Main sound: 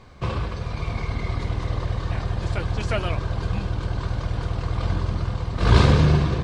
truck